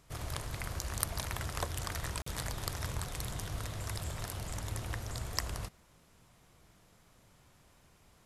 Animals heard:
Northern Cardinal